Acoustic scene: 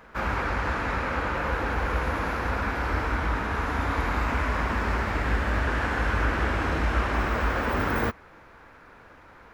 street